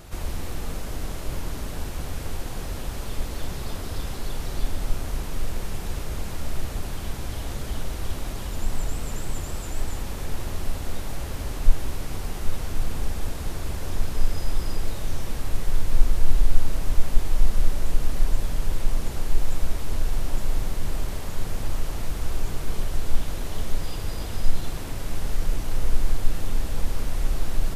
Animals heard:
Black-and-white Warbler, Black-throated Green Warbler, Ovenbird